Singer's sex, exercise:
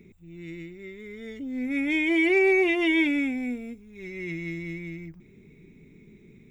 male, scales